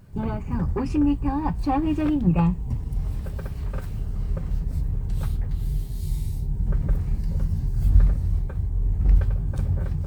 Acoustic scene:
car